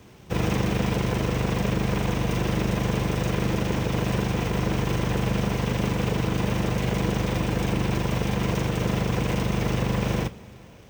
idle mitsubishi canter lorry truck in traffic jam
Mitsubishi Canter - medium lorry truck idle engine in Moscow traffic
automobile, car, engine, idle, lorry, Moscow, motor, Russia, truck, vehicle